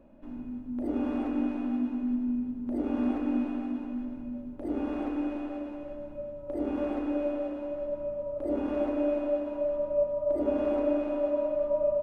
126 Tense Mysterium
A loop that works very well in the background and adds tension
processed, noisy, loop, 126-bpm, abstract, background